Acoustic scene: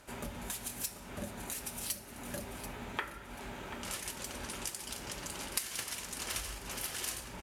kitchen